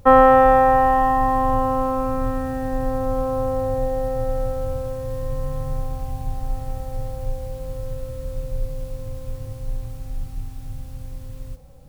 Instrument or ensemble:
grand piano